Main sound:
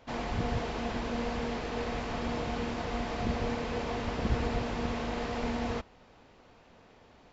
fan